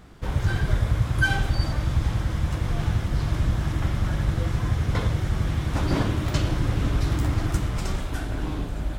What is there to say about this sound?
mah jong parlor outside
This is another recording from suburban Shanghai, a mahjong parlor at night. Recorded from across the street, one can make out the sounds of players clacking tiles, chatting, a radio tuning in and out and also a motorbike pulling up.